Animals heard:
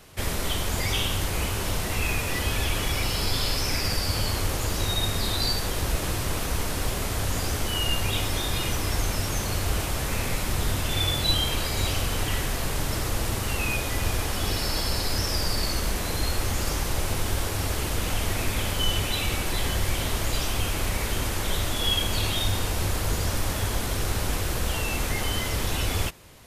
Black-headed Grosbeak, Hermit Thrush, Hermit Warbler, Orange-crowned Warbler, Pacific-slope Flycatcher